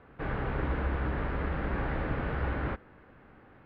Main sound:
fan